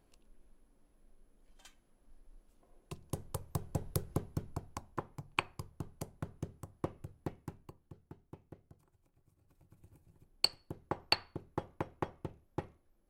Mortar and pestle cooking; loud
Grinding food with mortar and pestle.
chef, pestle, cook, cooking, preparing, food, pounding, mortar, percussion